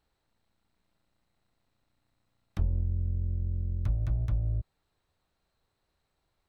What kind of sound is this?
HH140 Bass Groove
A Bass groove I used in a recent track; at 140BPM.
Acoustic, Groove, Bass, Snickerdoodle, Hop, Keys, Tight, Bottom, Hip, 140, BPM, Funk, Synth, End, Beat